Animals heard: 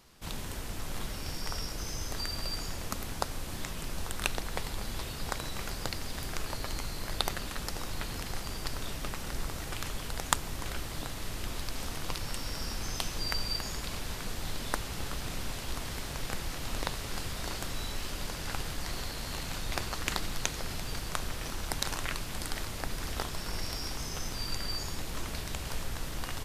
Black-throated Green Warbler, Red-eyed Vireo, Winter Wren